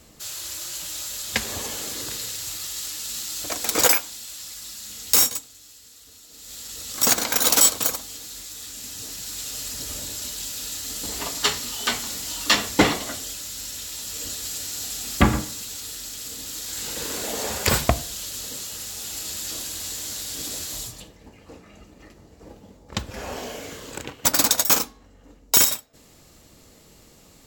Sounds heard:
cutlery dishes, running water, wardrobe drawer open close